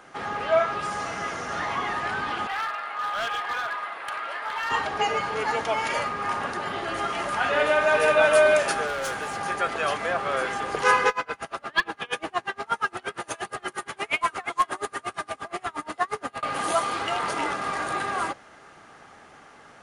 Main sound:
car